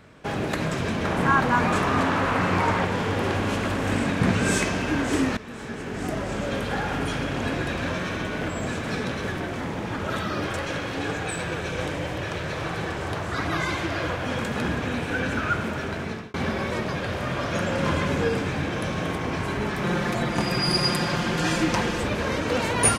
bcnt market square
Recording made on saturday evening in the middle of the Market Square. Marantz PDM-660 recorder, Audio Technica BP4029(AT835ST) mic